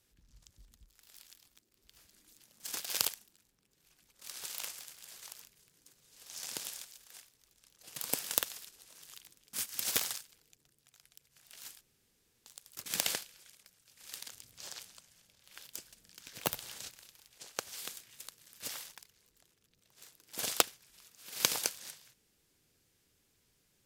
Footsteps Slowly Branches
branches, foot, footstep, footsteps, nature-sound, slowly, Started, step, walk, walking